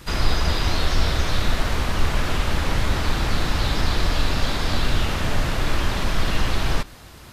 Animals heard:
Black-throated Green Warbler, Ovenbird